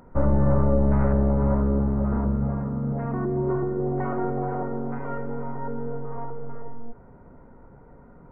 Loosely based on Rachmaninoff's Elegie in E Flat Minor. I played this on my Suzuki electric piano with midi to Music Maker daw, using Cinematic Synth virtual synthesizer.